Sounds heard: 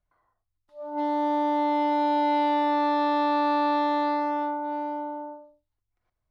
wind instrument and woodwind instrument, musical instrument, music